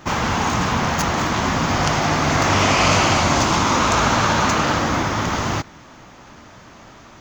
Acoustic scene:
street